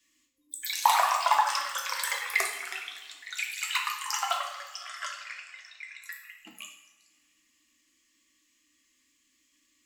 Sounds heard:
liquid